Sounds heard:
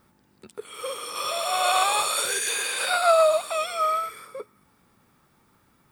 breathing, respiratory sounds